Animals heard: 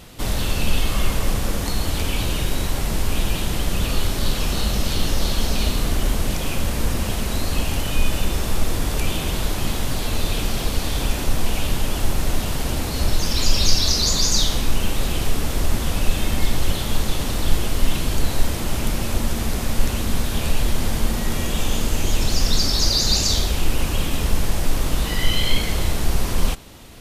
Black-and-white Warbler, Blue Jay, Chestnut-sided Warbler, Eastern Wood pewee, Ovenbird, Red-eyed Vireo, Wood Thrush